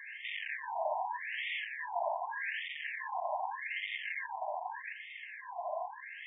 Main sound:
mosquito